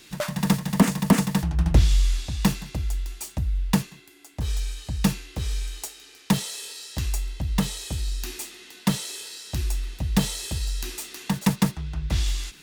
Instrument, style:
drum kit, rock